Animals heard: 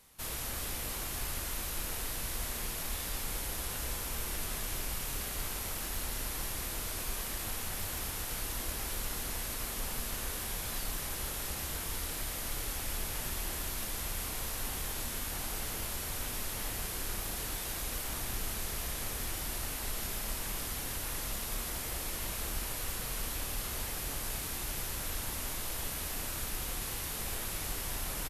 Hawaii Amakihi